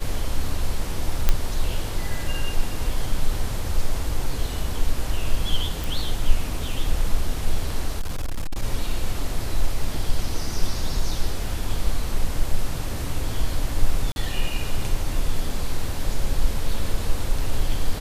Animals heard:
Chestnut-sided Warbler, Red-eyed Vireo, Scarlet Tanager, Wood Thrush